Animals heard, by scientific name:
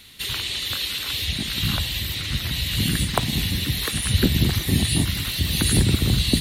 Aleeta curvicosta